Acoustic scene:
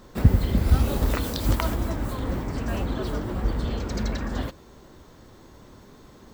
park